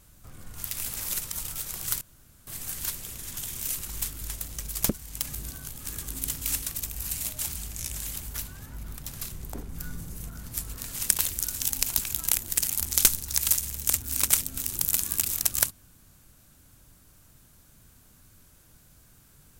VELD SHRUBS
This is the record of shrubs being moved by hand.